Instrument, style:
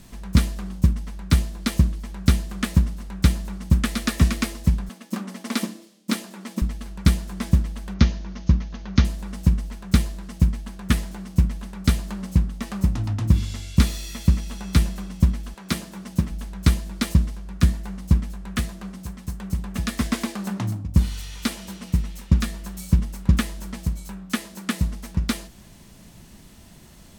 drum kit, rock